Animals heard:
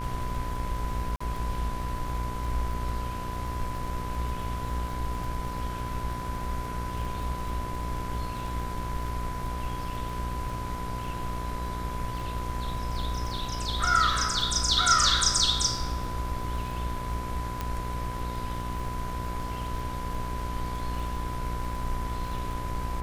American Crow, Ovenbird, Red-eyed Vireo